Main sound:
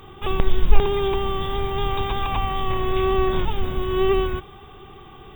mosquito